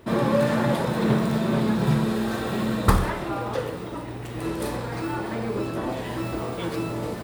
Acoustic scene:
cafe